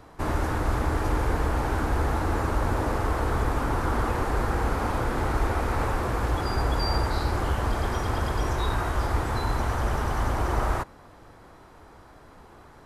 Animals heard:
Song Sparrow